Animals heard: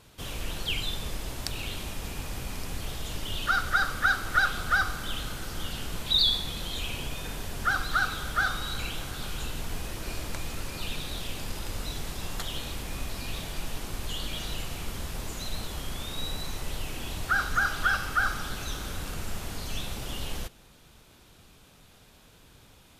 American Crow, Blue-headed Vireo, Eastern Wood pewee, Red-eyed Vireo, Tufted Titmouse